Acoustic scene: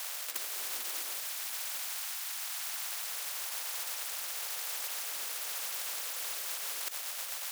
kitchen